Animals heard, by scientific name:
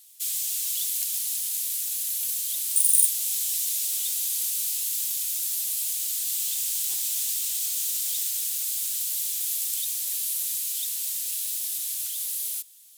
Tettigonia viridissima